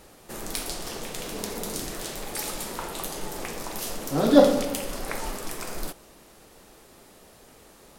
Buddhist Monk plays traditional horn (Gyaling) inside a cave in Langmusi, China
buddhist, cave, china, field-recording, gansu, Gyaling, horn, langmusi, monk, practice, rehearsal, reverb, tibet